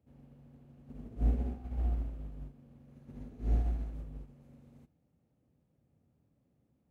Car start 3
I recently contributed a track to a Triple LP set of krautrock cover versions ("Head Music 2", released by Fruits De Mer Records, December 2020). The song I chose to cover was Kraftwerk's "Autobahn".
If you know the track, you'll know that it uses synthesised traffic sounds alongside recordings of the same. On my version, I achieved these in three ways:
2) I got in my car with my Zoom recorder and made my own recordings of the engine starting, stopping, etc
3) I made my own sound effects using virtual synths and effects in Ableton Live 10
This particular sound falls into the second category.
car, car-engine, car-engine-ignition, car-engine-start, cars, driving, engine, engine-ignition, engine-start, ignition, road, start, starting, street, traffic, turning-over, turn-over